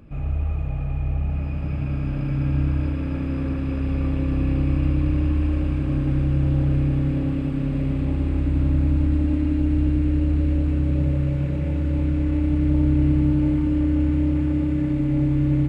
Horror ambiance created using Kontakt Player